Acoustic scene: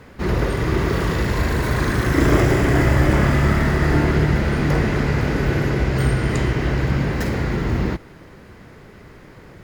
street